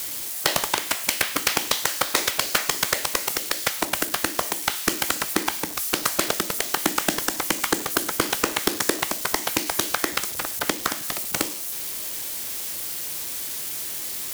Cartoon Running Footsteps
Footsteps of a running cartoon character. Extremely basic attempt by just clapping with my hands on my legs.
footsteps, foley, running, clap, cartoon